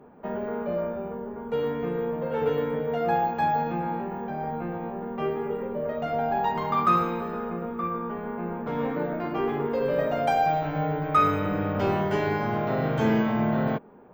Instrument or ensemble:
solo piano